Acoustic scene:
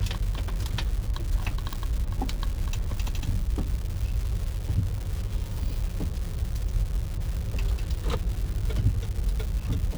car